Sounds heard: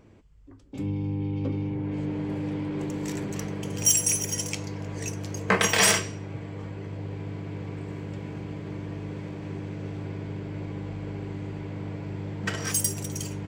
keychain, microwave